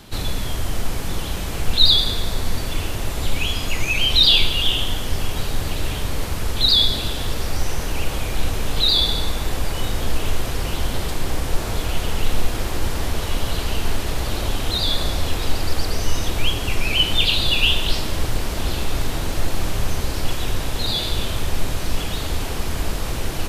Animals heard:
Black-throated Blue Warbler, Blue-headed Vireo, Red-eyed Vireo, Scarlet Tanager